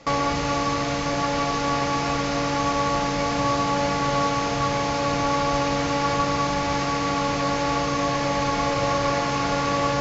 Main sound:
fan